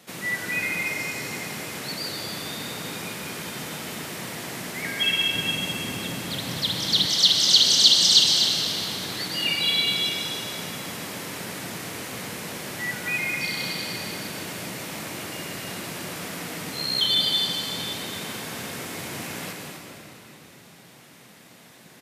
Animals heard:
Eastern Wood pewee, Hermit Thrush, Ovenbird, Wood Thrush